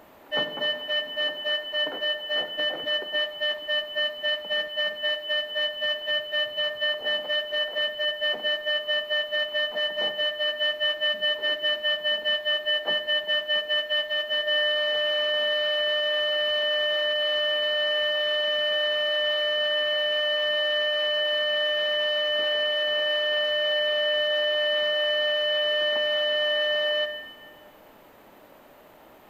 I drove my car into a wall; and recorded the proximity alert from it. I then washed it through audacity; slowed it 23%; and trimmed the edges. The result? -chilling.
A few indistinct gulps cool the atmosphere a little more. It's not the making of a corpse - but it sounds a bit like it?
Recorded late at night in my car by my home with the engine off in fog - so the sound is 'hollowed' by the atmosphere. Recorded using a Sennheiser MKE300 'shotgun' mic.
What a chilling way to go...?